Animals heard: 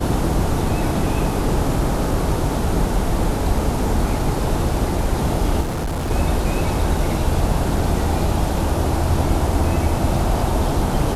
Tufted Titmouse